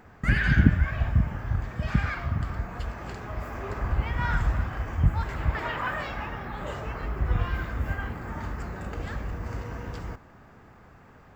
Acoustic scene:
park